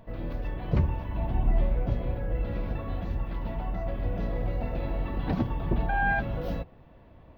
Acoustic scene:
car